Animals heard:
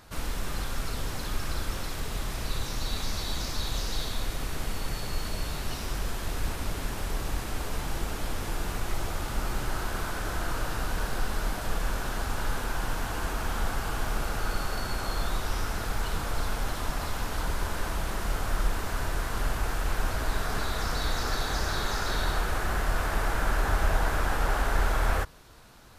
Black-throated Green Warbler, Ovenbird